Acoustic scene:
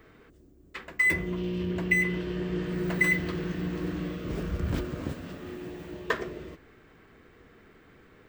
kitchen